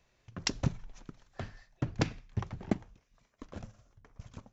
awfulTHEaudio runterfallen combo 01
more things falling on an carpet ground touching an metal chair, taken with AKGc4000b